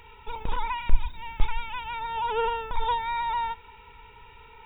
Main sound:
mosquito